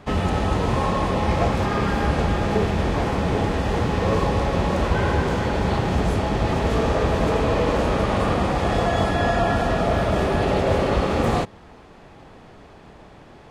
Berlin Hauptbahnhof - Night Ambience (Loud)
Loved the creaky ambience of the station as I passed through there at midnight. Listen for the periodic creaks and moans of the machinery.
berlin, city, creaky, field-recording, night, noise, public-transport, quiet, snoring, train